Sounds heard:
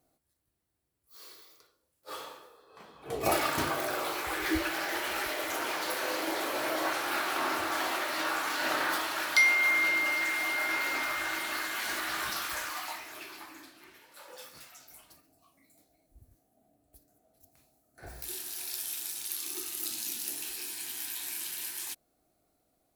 phone ringing, running water, toilet flushing